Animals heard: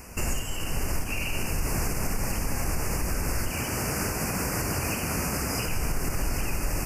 Black-and-white Warbler, Red-eyed Vireo, Scarlet Tanager